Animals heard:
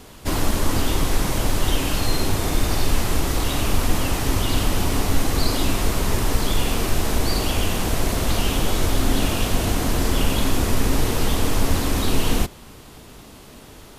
Black-capped Chickadee, Red-eyed Vireo